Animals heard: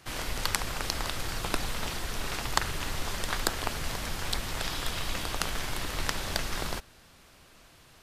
American Robin